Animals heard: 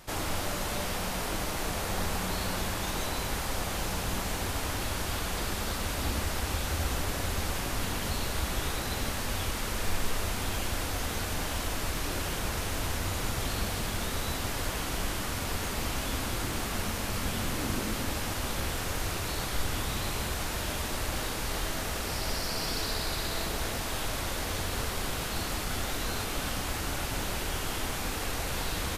Eastern Wood pewee, Pine Warbler